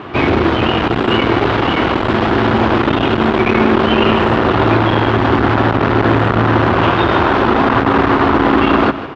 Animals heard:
American Robin, White-breasted Nuthatch